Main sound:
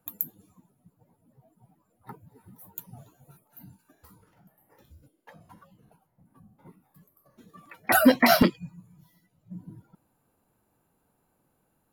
cough